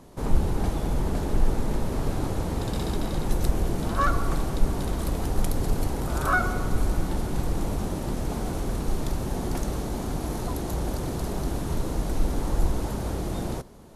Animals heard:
Canada Goose